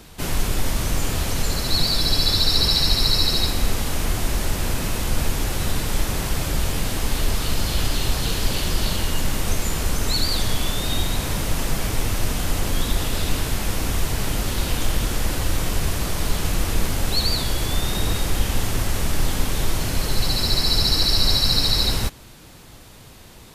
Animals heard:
Blackburnian Warbler, Eastern Wood pewee, Ovenbird, Pine Warbler, Red-eyed Vireo